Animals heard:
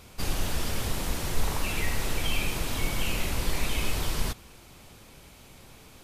American Robin, Black-throated Blue Warbler